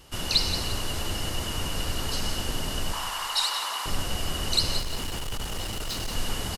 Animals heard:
Black-headed Saltator